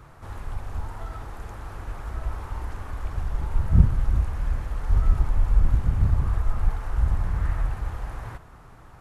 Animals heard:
Canada Goose